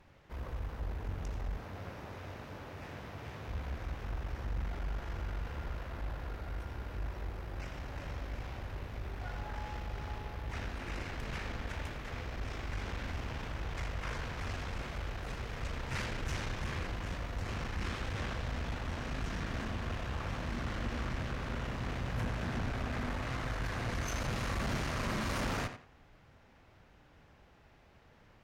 locomotive w whistle
The locomotive whistle and slowly makes passes